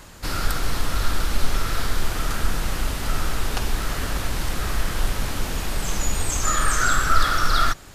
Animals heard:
American Crow, Blackburnian Warbler, Ovenbird